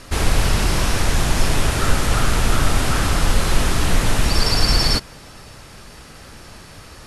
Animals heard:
American Crow, Dark-eyed Junco